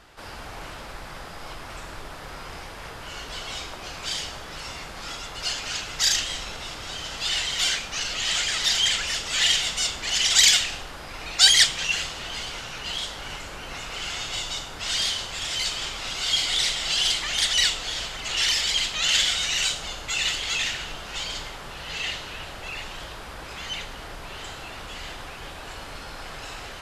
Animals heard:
Crimson-fronted Parakeet